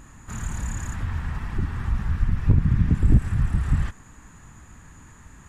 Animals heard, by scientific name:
Tettigonia cantans